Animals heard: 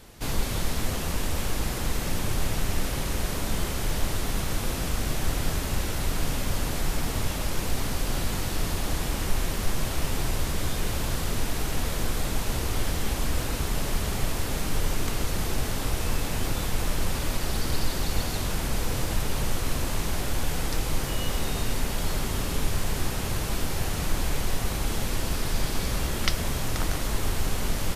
Hermit Thrush, Ovenbird